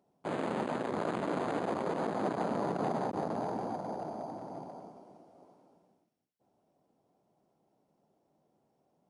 Explode II
An explosion sound effect I made some time ago my blowing into a microphone and slowing it down.
explosion, version-ii, big, huge, explode, bang, boom